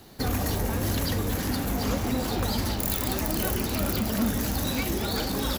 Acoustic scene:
park